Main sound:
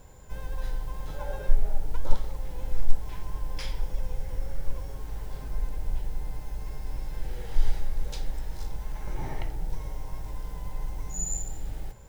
mosquito